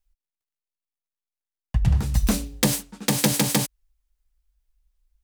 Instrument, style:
drum kit, funk